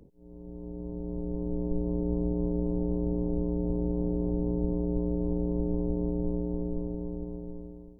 HF Computer Hum A
The humming of my computer! How exciting!